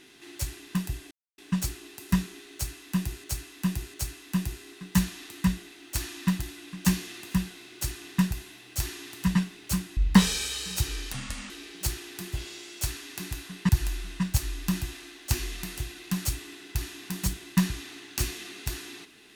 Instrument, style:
drum kit, jazz